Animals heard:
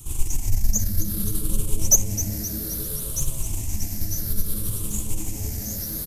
White-crowned Sparrow